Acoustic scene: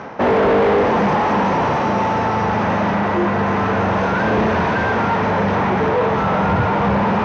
street